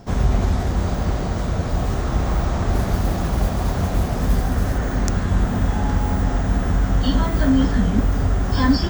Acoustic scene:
bus